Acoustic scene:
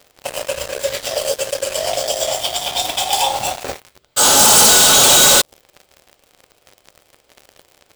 restroom